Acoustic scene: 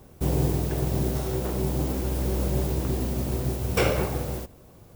elevator